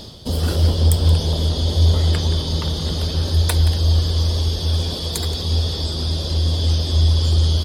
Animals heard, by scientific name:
Psaltoda plaga